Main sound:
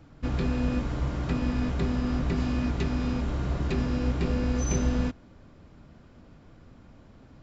slide rail